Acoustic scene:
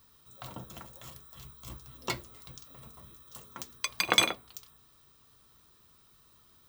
kitchen